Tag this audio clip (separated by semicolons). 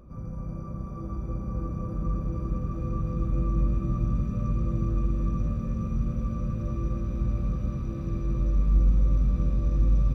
cloudy; pad; space; cinimatic; multisample; soundscape